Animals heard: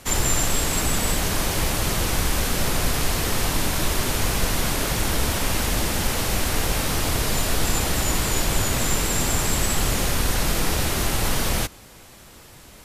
Golden-crowned Kinglet